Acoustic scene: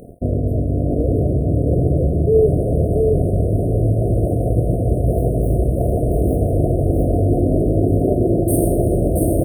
street